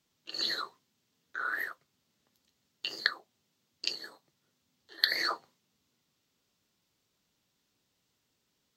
A series of humorous licking sounds.
cartoon, licking, lips, mouth